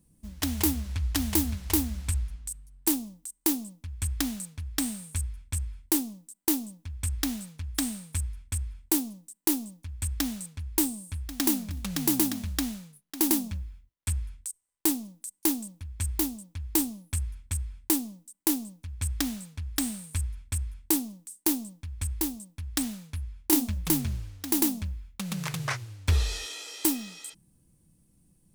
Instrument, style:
drum kit, funk